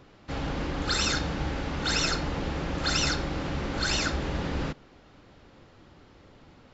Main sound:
slide rail